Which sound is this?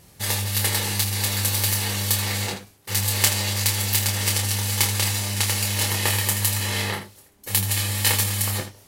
Welding 2 longer bursts
Welding sounds made by welding with the electric current.
Longer bzrsts.
electrode, jump, workshop, welding, weld, electric, spark, noise, work, power, metal, powerup, welder